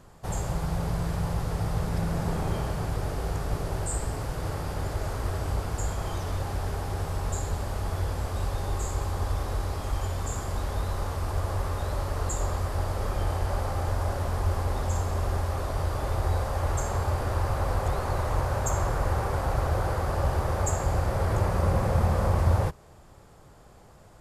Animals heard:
unidentified bird